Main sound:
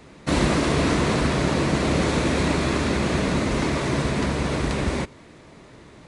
waves